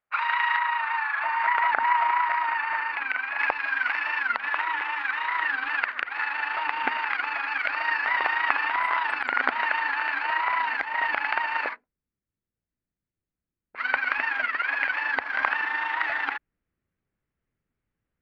Close-recording of an electric pepper mill.
electric, motorized, pepper-mill